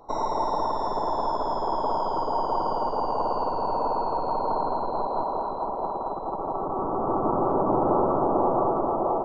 Lots of echo - lots of weird sounds. This is what space sounds like in the 1950s. More or less.
SoundForge8 - FM synth and assorted effects.